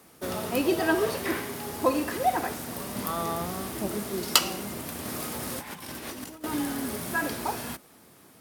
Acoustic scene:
restaurant